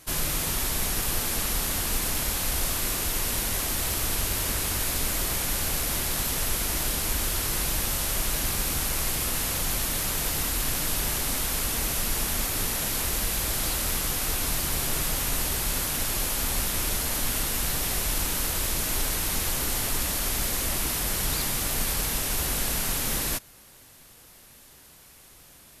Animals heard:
Hawaii Amakihi